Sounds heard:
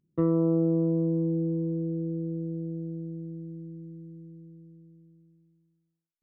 bass guitar, guitar, plucked string instrument, musical instrument, music